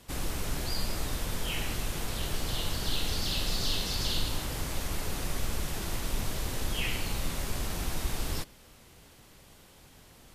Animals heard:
Black-throated Blue Warbler, Eastern Wood pewee, Ovenbird, Veery